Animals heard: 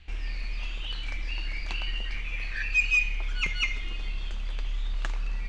Iiwi, Red-billed Leiothrix